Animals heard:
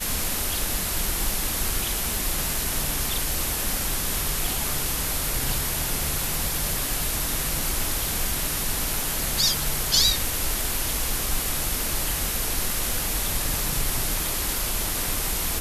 Hawaii Amakihi, House Finch